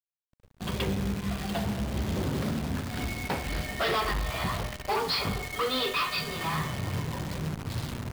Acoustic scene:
elevator